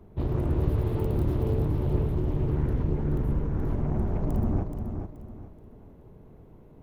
This drone conveys the ambience of the engine room of an abandoned, yet still functional, interstellar space craft. It was recorded in Reaper using the Wusik 8000 sampler/synth for the background hum with AAS Player providing the incidental sounds.